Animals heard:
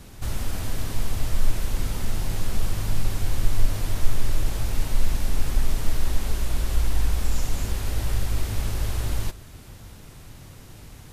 American Robin